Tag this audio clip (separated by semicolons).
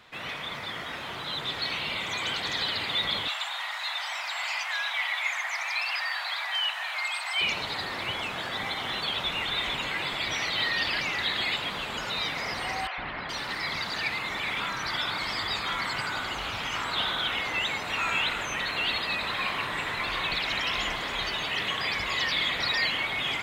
bird; birds; birdsong; crows; dawn-chorus; field-recording; hoot; hooting; nature; owl; owls; oystercatcher; screech